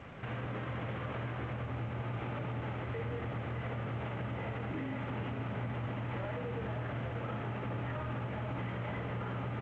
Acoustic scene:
elevator